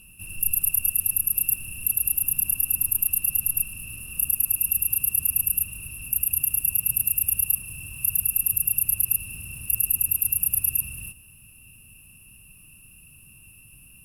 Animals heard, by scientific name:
Oecanthus pellucens